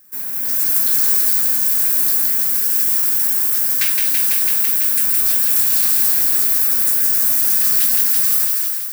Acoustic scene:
restroom